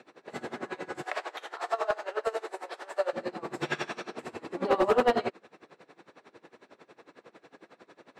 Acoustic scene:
cafe